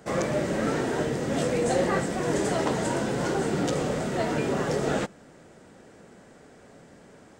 Ambience recorded when waiting at a gate. At this time most seats were filled around me so the chatting is louder than on the other sound effect I uploaded.
You hear airco, people chatting, kids, movement and cash register sounds. Also three announcements are heard about boarding halfway.